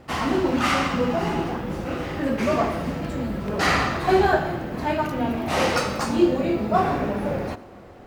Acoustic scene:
restaurant